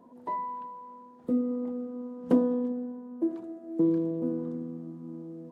Night relax - piano mood atmo